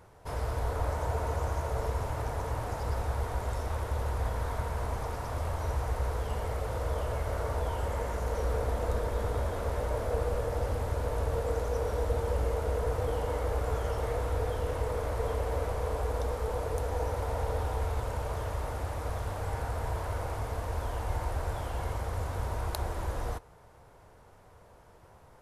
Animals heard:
Black-capped Chickadee, Northern Cardinal